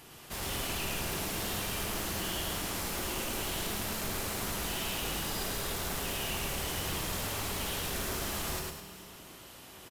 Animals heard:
Red-eyed Vireo